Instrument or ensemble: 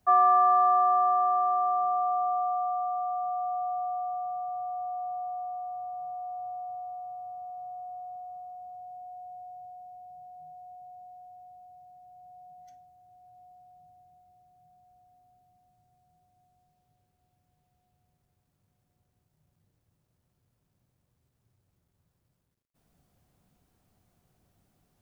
tubular bells